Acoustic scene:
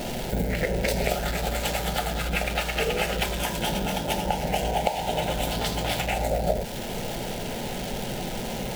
restroom